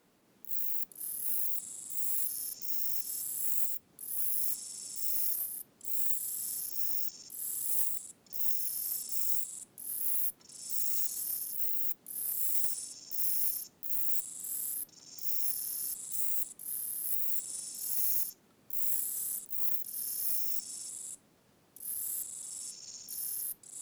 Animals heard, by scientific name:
Pseudosubria bispinosa